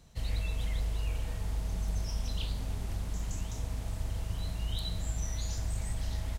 little forest again
Went for a walk again, in a little nice forest. Got a very nice binaural recording of a lot of birds. In the distant background there's a tractor in a field, but it's not polluting the recording.
This was recorded with a Sony HI-MD walkman MZ-NH1 minidisc recorder and a pair of binaural microphones, put on a branch in opposite directions, with some wooden clothes pegs. Edited in Audacity
fieldrecording, birds, forest, wildlife, binaural, wild